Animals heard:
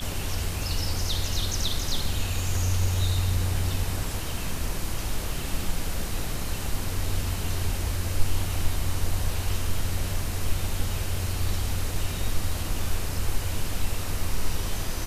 Black-throated Green Warbler, Ovenbird, Red-eyed Vireo